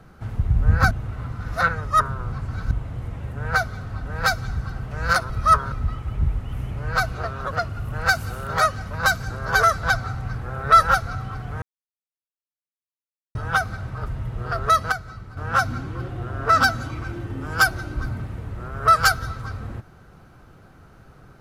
Geese honking
geese, goose, honk, honking, pond, quack